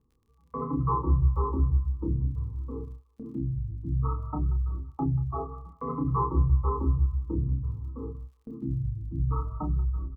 drum loop sounds like it was swallowed by a vocoder